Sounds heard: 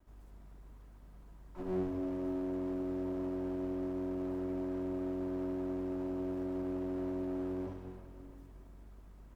organ, keyboard (musical), musical instrument, music